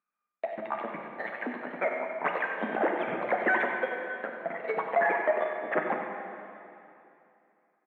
This is a short sample of some random blatherings from my bent Ti Math & Spell. Typical phoneme randomness.